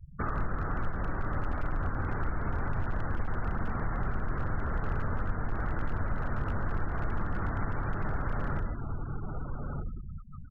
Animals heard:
American Crow, Ovenbird